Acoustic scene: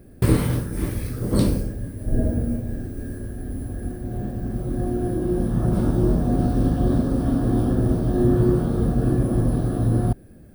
elevator